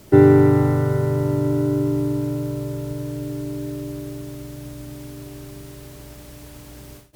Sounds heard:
guitar, plucked string instrument, musical instrument, music